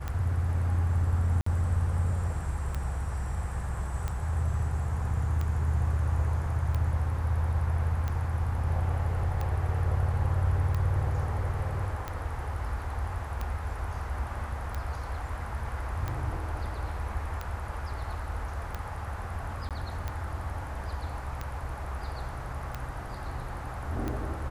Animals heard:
American Goldfinch